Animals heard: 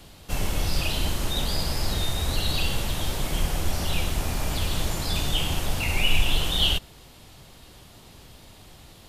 Eastern Wood pewee, Red-eyed Vireo, Scarlet Tanager